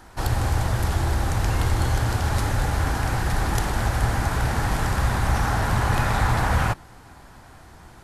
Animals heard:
Gray Catbird